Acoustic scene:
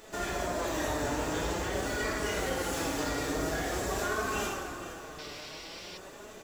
crowded indoor